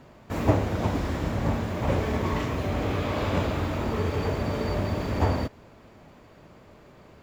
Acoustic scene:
subway station